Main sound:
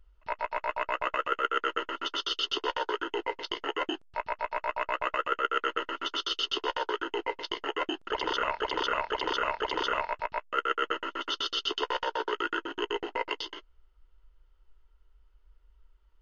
speech